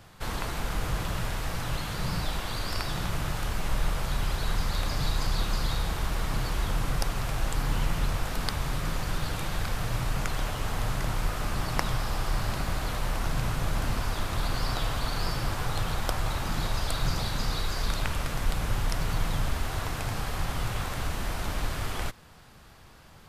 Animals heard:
American Goldfinch, Common Yellowthroat, Ovenbird